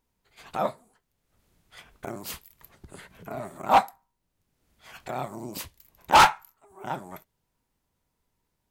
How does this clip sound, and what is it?
While I was trying to record other sounds my Yorkshire Terrier came in and got right in front of the microphone. I enticed her to bark. Funny thing is that she often will sneeze when I give her the bark command. This file is a bit of both.